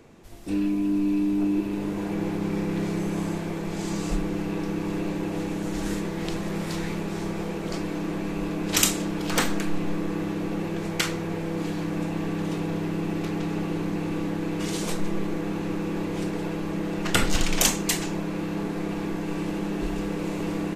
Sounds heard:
microwave, window open close